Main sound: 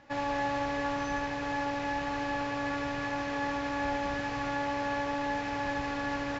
fan